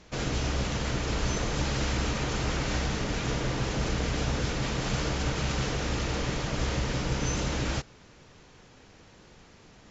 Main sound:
fan